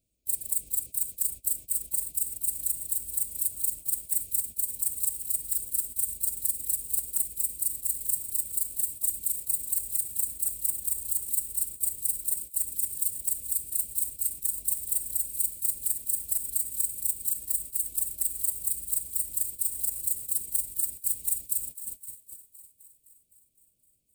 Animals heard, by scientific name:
Tettigonia hispanica